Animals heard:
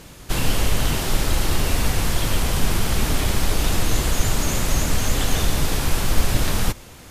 American Robin, Black-and-white Warbler, Red-eyed Vireo